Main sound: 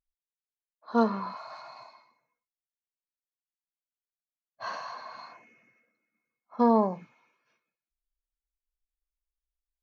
sigh